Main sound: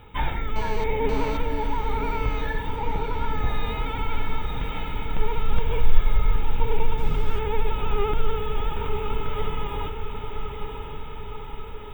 mosquito